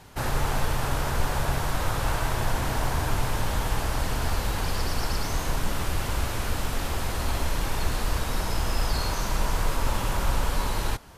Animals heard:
Black-throated Blue Warbler, Black-throated Green Warbler, Winter Wren